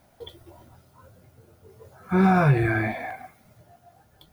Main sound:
sigh